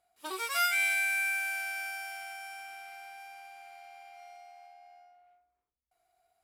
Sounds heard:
harmonica, musical instrument, music